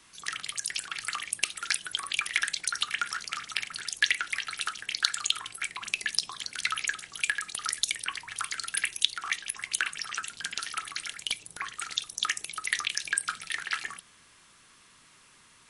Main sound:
drip